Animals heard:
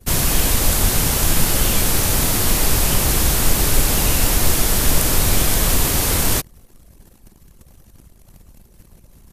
Red-eyed Vireo